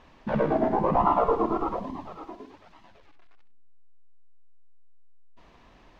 90 BPM Artifical Spring Elastic - Created with iZotope Iris and based on a clap sound
This sample was created while playing around with spectral editing using iZotope Iris and is based on a clap sound. The atmomsphere created is in the name of the file.
90BPM, ambient, drone, FX, spectral, spring